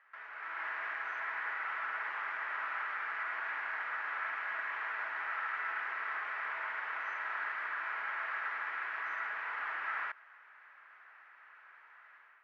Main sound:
fan